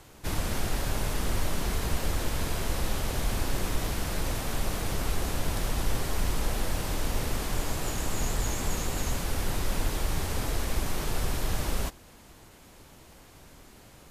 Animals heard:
Black-and-white Warbler